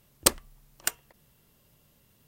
Chunky Plastic Button being Pressed
Chunky plastic toy button being pressed and released.
Button, Toy